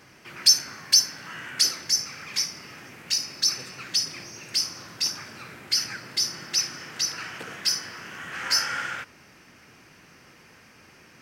Crows from Siberia winter in our city.
Sounds like the movie "The Birds" by Hitchcock